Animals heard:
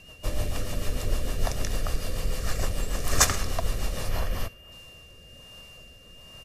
Black-and-white Warbler